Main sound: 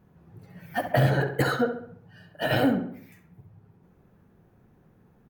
throat clearing